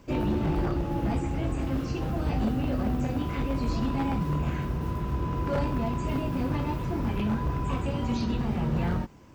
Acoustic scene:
subway